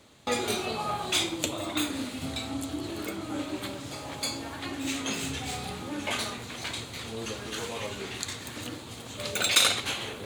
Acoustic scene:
restaurant